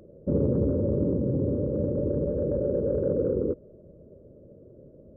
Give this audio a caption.
remix of "Eastern Whipbird 4X Slower" added by digifishmusic.
slow down, stereo fx, edit, delay, filter, reverb